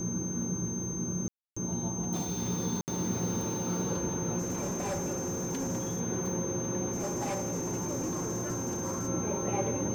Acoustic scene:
subway